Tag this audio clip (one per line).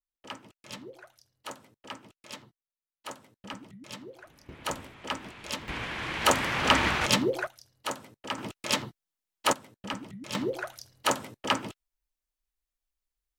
door
150bpm
door-handle
simple
bubble
buzz
rhythm
Joana
loop
fridge
4bars
refrigerator
buzzing
bubbling
seamless-loop
rhythmic
loopable
Continuum-4